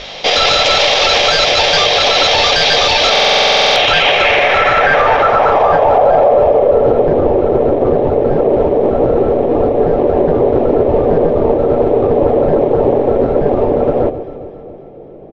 Digital Data Beeps
Sci Fi digital beeps, data transferring in computer. Created from a feedback loop and the sound of an iMac. Recorded with a Fostex FR-2 LE.
digital, beep, computer, data